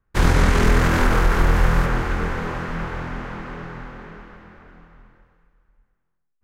Epic Horn Hit 01
Fx, Horns, Horn, Cinematic, Epic, Hit, Sound